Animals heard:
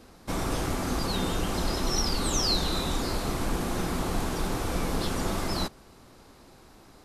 House Wren, Rufous-collared Sparrow